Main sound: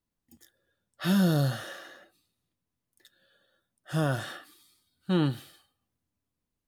sigh